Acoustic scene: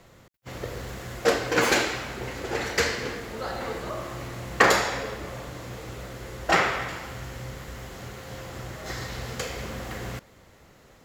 restaurant